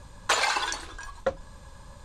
Bottle Smash FF178
1 medium pitch, loud bottle smash, hammer, liquid sloshing
bottle-breaking, medium-pitch